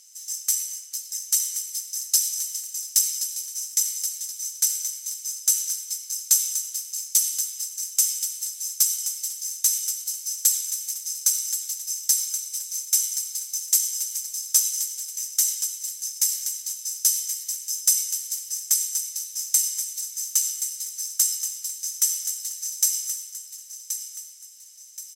We are the world - tambourines
I made a drum recording of We are the world, and this is the tambourine track for it. Two different rhythms, on the snare in the middle of the song, and 1/16ths with backbeat accentuation in the end (after the key change).
There is also a drums track and handclap track for the song, synced.